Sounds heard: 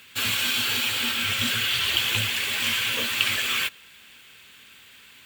running water